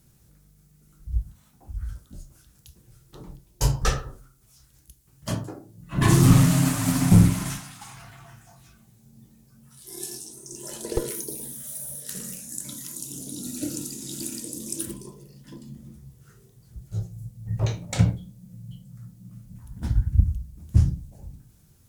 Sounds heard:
door open close, footsteps, running water, toilet flushing